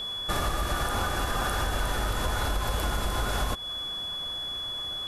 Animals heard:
Canada Goose